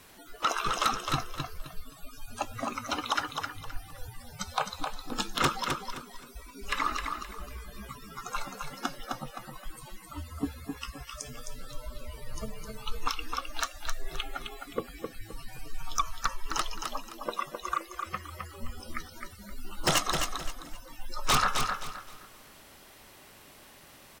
splashes splats
playing with a bottle of bio oil for watery sounds